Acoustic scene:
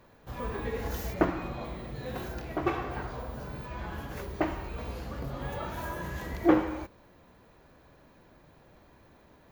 cafe